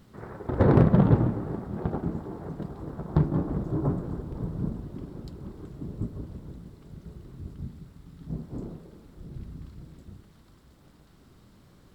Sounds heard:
thunder, thunderstorm